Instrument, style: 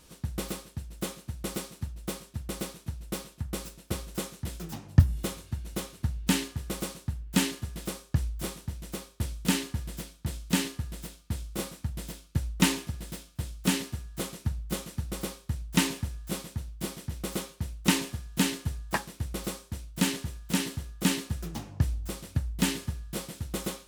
drum kit, country